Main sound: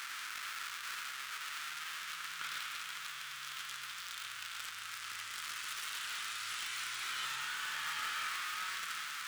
motorcycle